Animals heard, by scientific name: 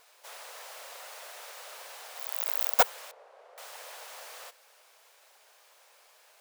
Poecilimon nobilis